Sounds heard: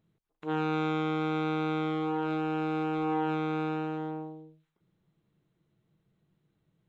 wind instrument and woodwind instrument, musical instrument, music